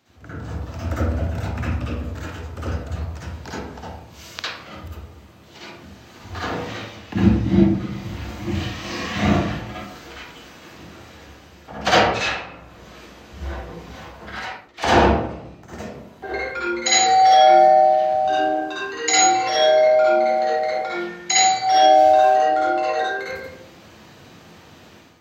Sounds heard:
bell ringing, door open close, footsteps, keyboard typing, phone ringing